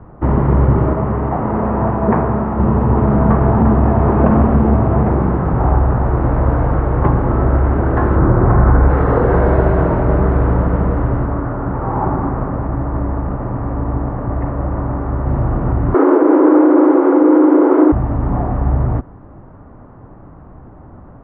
Excavator at work, construction.
20120212
construction, engine, seoul